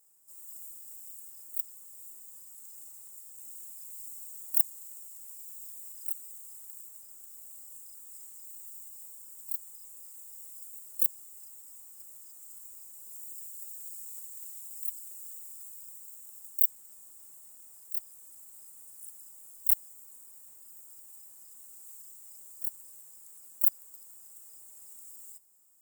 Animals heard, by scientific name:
Pholidoptera femorata